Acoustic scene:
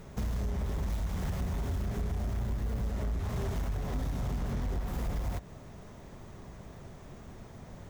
bus